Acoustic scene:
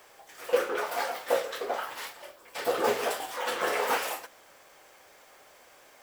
restroom